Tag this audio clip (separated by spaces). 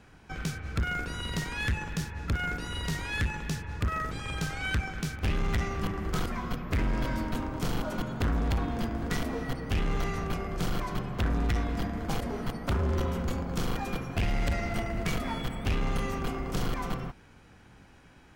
abstract audacity cat experimental from meow phonofiddle samples song sound